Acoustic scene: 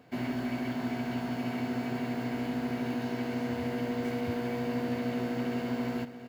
kitchen